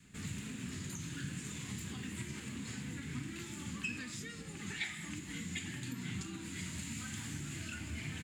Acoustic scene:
crowded indoor